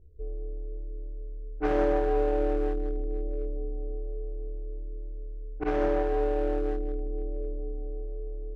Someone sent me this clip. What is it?
Large bell with 8 strikes. 4 seconds between strikes; long tail.